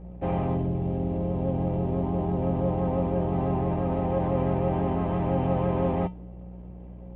Self created patch on my Korg Poly 800 MKI (inversed keys, as if that would matter ;))